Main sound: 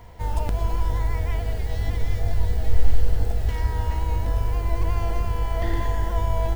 mosquito